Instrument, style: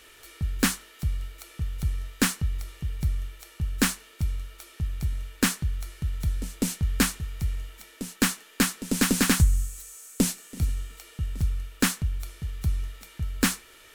drum kit, hiphop